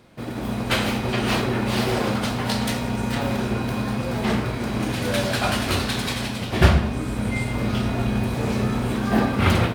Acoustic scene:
crowded indoor